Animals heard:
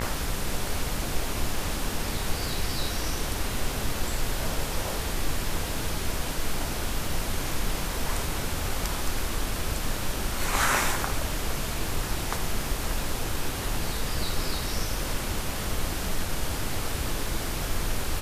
Black-throated Blue Warbler